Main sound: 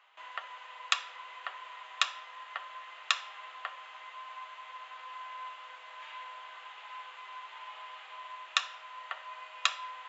valve